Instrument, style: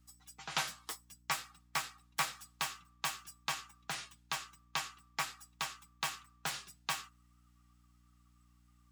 drum kit, punk